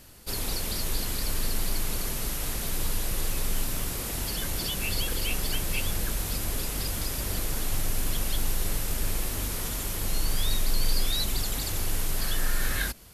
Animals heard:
Erckel's Francolin, Hawaii Amakihi